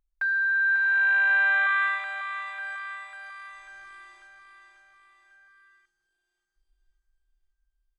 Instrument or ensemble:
glockenspiel